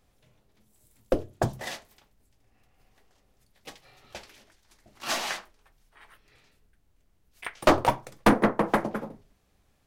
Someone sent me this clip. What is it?
more throwing
another recording of a rock or stone being thrown in a london house (outside)